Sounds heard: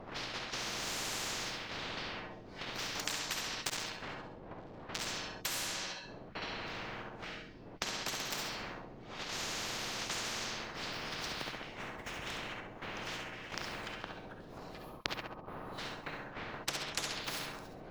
cutlery dishes, door open close, wardrobe drawer open close